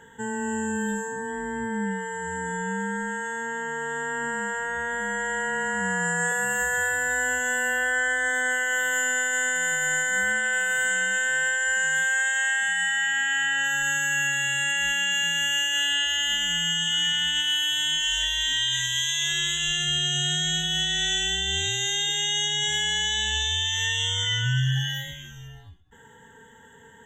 When I heard a cat yelling angrily, I wondered how it would sound if you replayed the cat in slow motion. So I created a synthetic cat's warning yelling and slowed it down a couple of times.